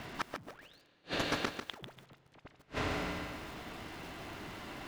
ELECTRIBE SQUELTCH 1
A deep, squeltchy sound I made on my Korg Electribe SX. it's a drum sample run through various fx.